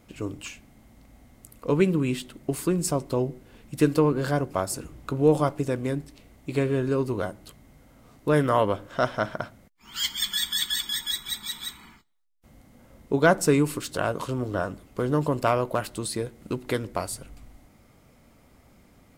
21 Renato Mendes Mod 4 exer 4
work, music